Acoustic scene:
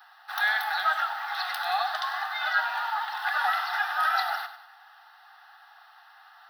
park